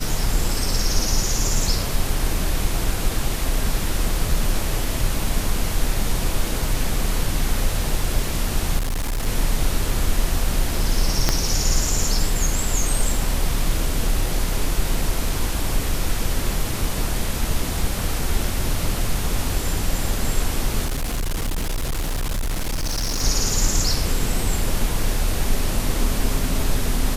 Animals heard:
Black-and-white Warbler, Blackburnian Warbler, Golden-crowned Kinglet, Northern Parula